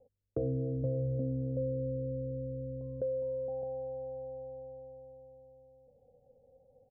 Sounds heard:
keyboard (musical), musical instrument, music